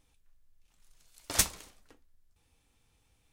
Sticks Thrown To Floor v3
Sticks thrown roughly onto floor. Recorded indoors on an AudioTechnica condenser microphone.
indoors, wooden, wood, sticks, impact, bundle